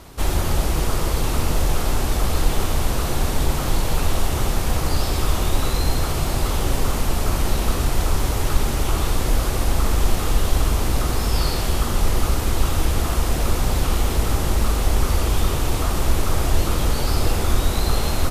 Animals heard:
Eastern Wood pewee, Unknown Mammal